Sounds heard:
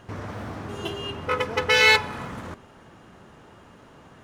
motor vehicle (road), vehicle